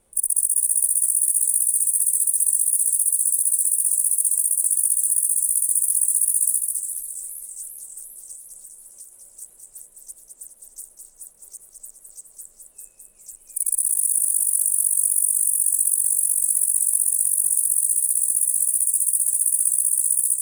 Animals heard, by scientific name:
Tettigonia viridissima